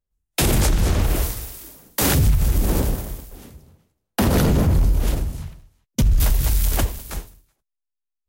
Fire Magic Impact
ignite, rpg, flame, wizard, burning, impact, fire, magic, gameaudio, mage